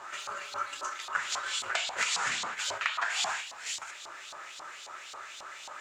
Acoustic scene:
restroom